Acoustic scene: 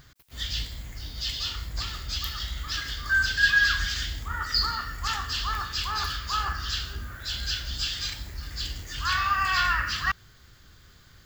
park